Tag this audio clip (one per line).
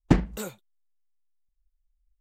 Impact
Voice
Male